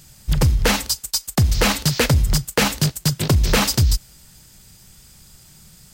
Breaks Pigpen Beat
big beat, dance, funk, breaks
breaks, funk, dance, beat, big